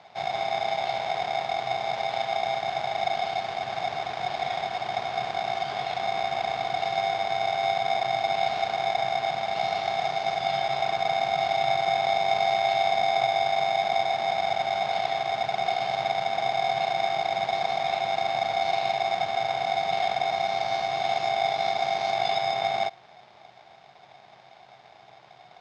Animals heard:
Black-throated Green Warbler, Red-eyed Vireo